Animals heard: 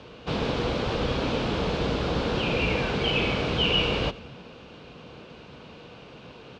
American Robin